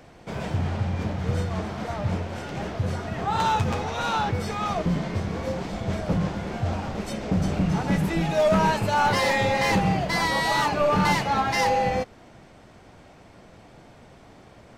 people shout in the streets of Buenos Aires